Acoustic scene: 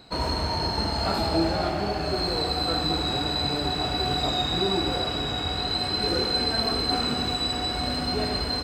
subway station